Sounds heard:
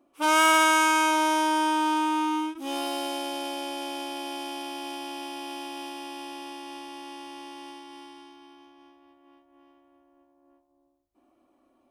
harmonica, musical instrument, music